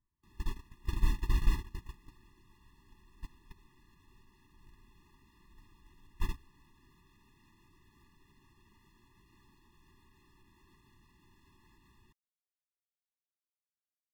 outside, near motorway, wind, flagpoles
setnoise, outside, motorway, wind, flagpoles